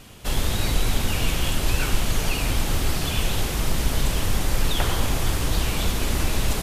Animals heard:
Blue-headed Vireo, Eastern Wood pewee